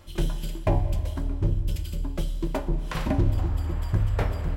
Loop Jungle War Drums 03
A music loop to be used in fast paced games with tons of action for creating an adrenaline rush and somewhat adaptive musical experience.
gamedev, videogame, war, battle, videogames, music